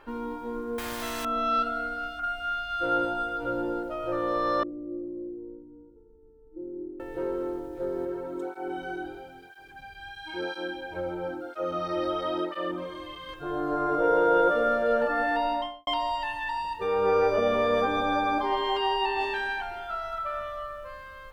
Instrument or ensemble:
wind octet